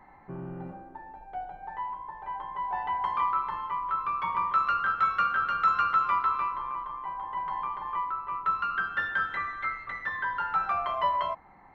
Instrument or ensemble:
solo piano